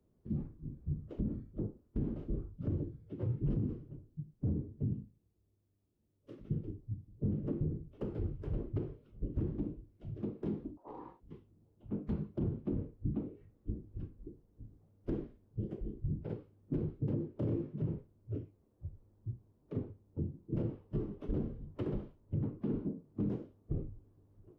Thumping/fighting from upstairs
The sound of thumping and crashing, through a wall or ceiling.
Recorded for use on stage as the upstairs neighbours in a block of flats fighting, but could also be used to suggest banging around or general disruption from other tenants.
Recorded on a Zoom iQ7, then mixed to mono.
apartments, banging, fight, fighting, flats, footsteps, hit, noise, thump, thumping, upstairs